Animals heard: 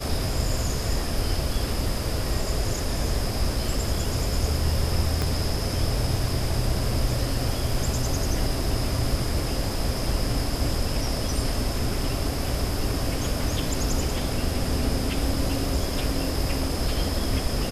Black-capped Chickadee, Common Grackle